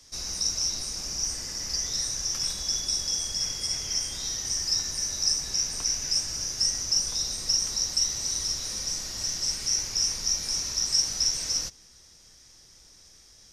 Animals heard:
Amazonian Barred-Woodcreeper, Amazonian Grosbeak, Black-faced Antthrush, Buff-breasted Wren, Elegant Woodcreeper, unidentified bird